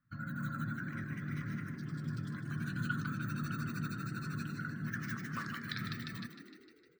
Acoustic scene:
restroom